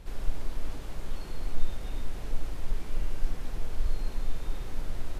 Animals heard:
Black-capped Chickadee